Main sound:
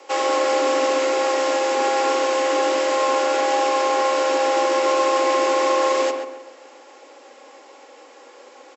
fan